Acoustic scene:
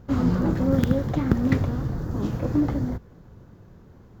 elevator